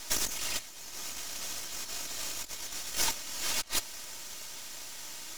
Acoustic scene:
kitchen